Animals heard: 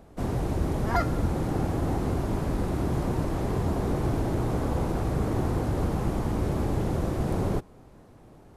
Canada Goose